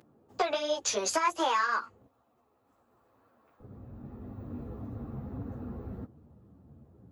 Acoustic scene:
car